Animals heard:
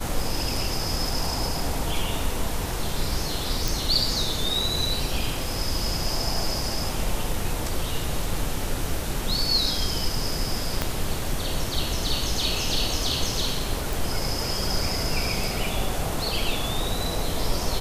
Brown Creeper, Common Yellowthroat, Dark-eyed Junco, Eastern Wood pewee, Ovenbird, Red-eyed Vireo, Rose-breasted Grosbeak